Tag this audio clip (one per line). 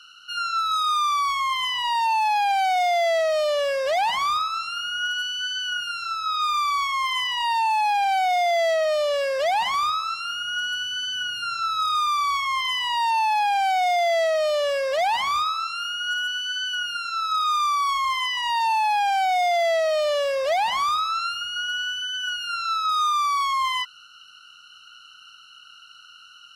Fire-Engine
siren
fire-siren
Fire-truck